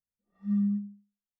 Bottle blown 02
Some sounds of blowing across the top of a glass bottle.
Specifically a 33cl cider bottle.:-)
Captured using a Rode NT5 small-diaphragm condenser microphone and a Zoom H5 recorder.
Basic editing in ocenaudio, also applied some slight de-reverberation.
I intend to record a proper version later on, including different articulations at various pitches. But that may take a while.
In the meanwhile these samples might be useful for some sound design.
One more thing.
It's always nice to hear back from you.
What projects did you use these sounds for?
33cl, air, blow, blowing, blown, bottle, building-block, closed-end, columns, glass, one-shot, recording, resonance, resonant, sample-pack, samples, tone